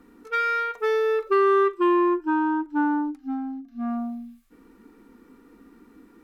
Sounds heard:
wind instrument and woodwind instrument, musical instrument, music